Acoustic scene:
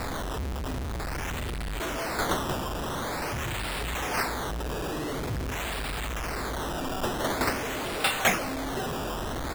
kitchen